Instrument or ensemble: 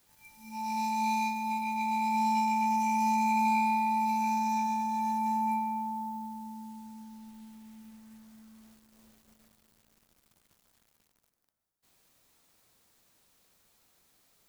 vibraphone